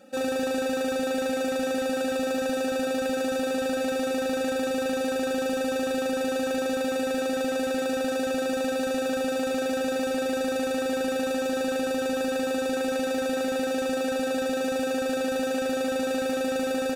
8 Bit Arp
A chiptune lead arp I made with GMS in FL Studio Mobile.
8-bit, Arp, game, analog, chiptune, synthesizer, lead, synth, retro